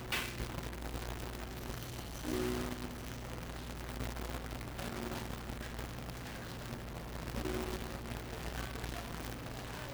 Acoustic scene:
cafe